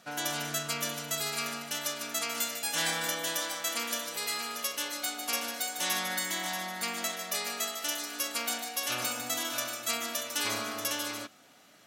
I created this perfect loop using nothing but Audacity.